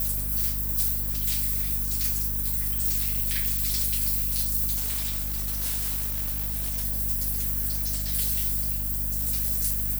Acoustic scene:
restroom